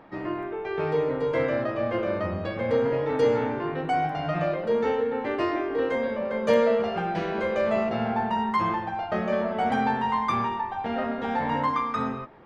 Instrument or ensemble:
solo piano